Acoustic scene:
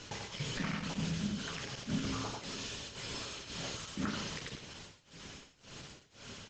restroom